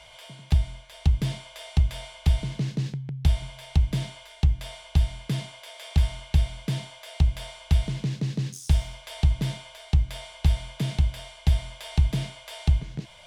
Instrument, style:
drum kit, rock